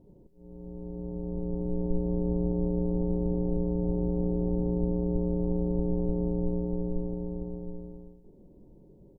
HF Computer Hum A
The humming of my computer! How exciting!